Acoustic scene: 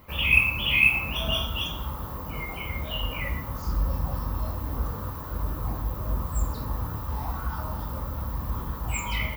park